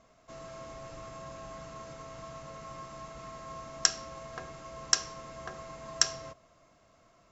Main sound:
valve